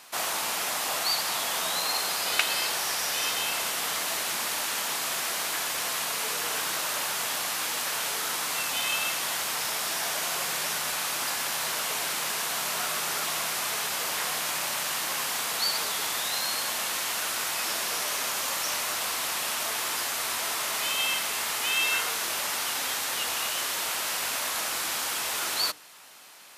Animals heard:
Eastern Wood pewee, Northern Parula, Red-breasted Nuthatch